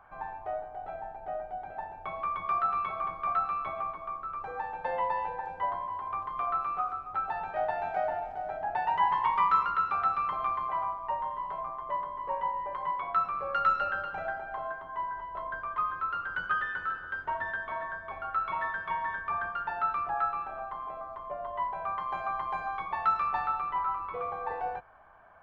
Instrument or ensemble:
solo piano